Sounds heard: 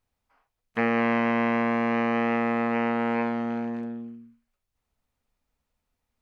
wind instrument and woodwind instrument, musical instrument, music